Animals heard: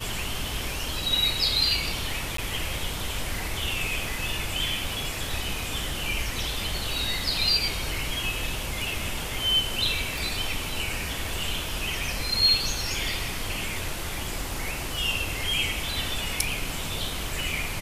American Robin, Hermit Thrush